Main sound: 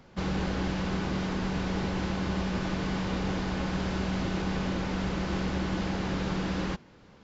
pump